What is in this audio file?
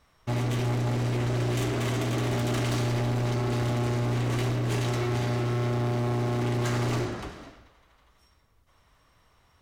Closing automatic garage door
Closing my automatic garage door from inside of garage minus sound of remote button clicking.
close, door, garage, shut